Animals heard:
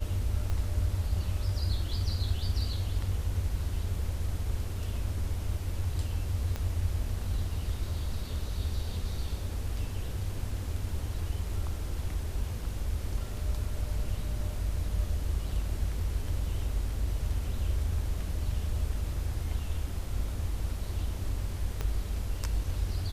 Common Yellowthroat, Ovenbird, Red-eyed Vireo